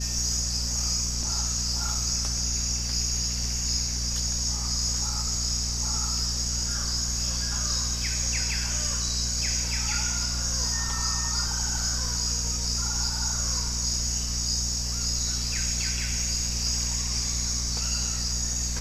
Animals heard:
Buff-breasted Wren, Pygmy Antwren